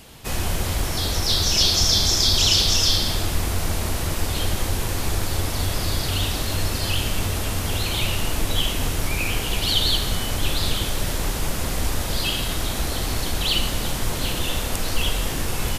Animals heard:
Eastern Wood pewee, Ovenbird, Red-eyed Vireo, Scarlet Tanager